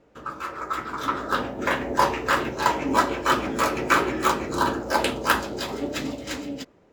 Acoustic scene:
restroom